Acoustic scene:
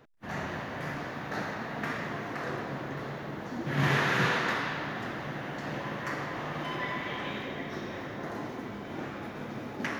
subway station